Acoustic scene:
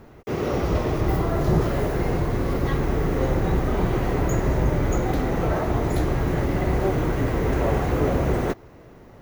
crowded indoor